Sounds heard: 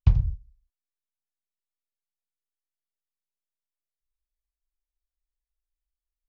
bass drum, drum, percussion, musical instrument, music